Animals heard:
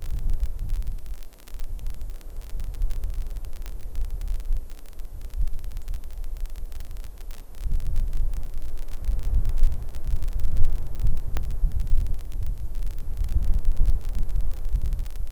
White-crowned Sparrow